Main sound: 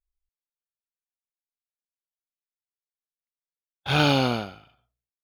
sigh